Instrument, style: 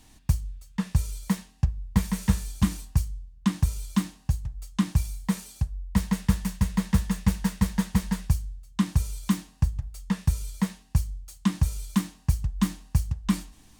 drum kit, afrobeat